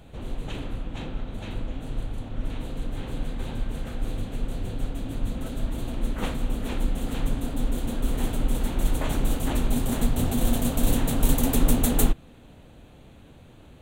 Diesel shunter passing by. Kazansky Railway Station. Moscow, 8 October 2021. Around 7.30 PM
Diesel shunter passing by. Kazansky Railway Station. Moscow, 8 October 2021
train, rail, trains, shunter, rail-road, railroad, binaural